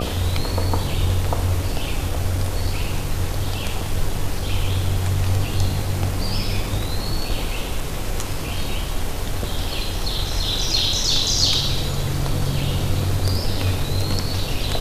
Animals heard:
Eastern Wood pewee, Ovenbird, Red-eyed Vireo